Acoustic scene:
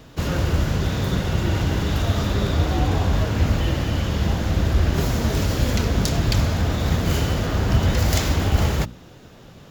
residential area